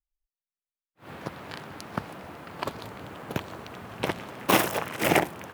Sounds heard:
walk and footsteps